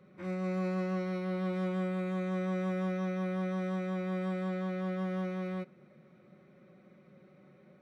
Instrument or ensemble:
cello